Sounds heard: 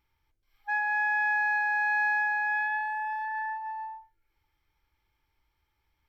wind instrument and woodwind instrument, musical instrument, music